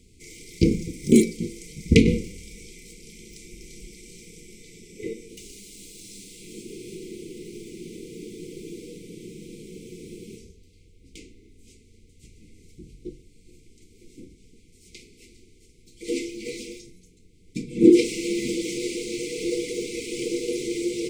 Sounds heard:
cutlery dishes, footsteps, running water, toilet flushing, wardrobe drawer open close